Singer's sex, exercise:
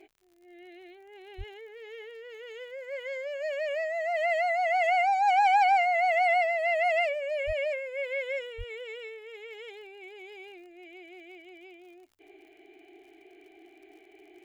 female, scales